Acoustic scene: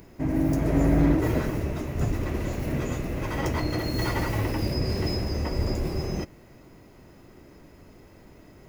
bus